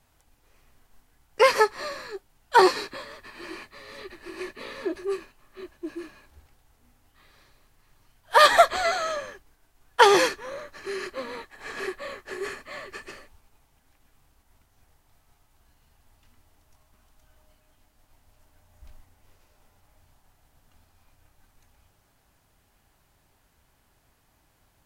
Female stabbed gasp
air, voice